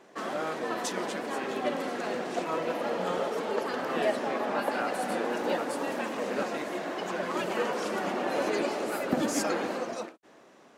General murmur, echoey space
murmur, quiet, echoey-space, people, audience, echo, hall, chatter